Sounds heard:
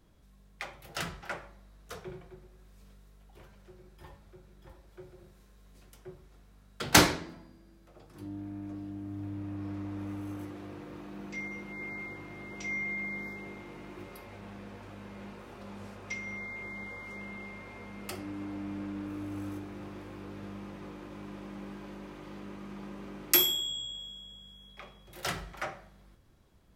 cutlery dishes, microwave, phone ringing